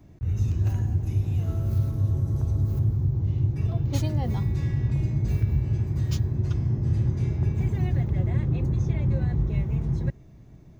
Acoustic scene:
car